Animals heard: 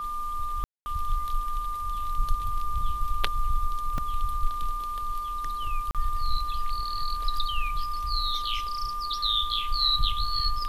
Erckel's Francolin, Eurasian Skylark